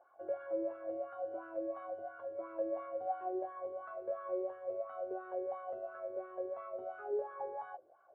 s layered piano alt
Repetitive piano melody played on my Casio synth. The same melody played with two different piano settings (ordinary piano and slow-attack piano octave higher). Second take.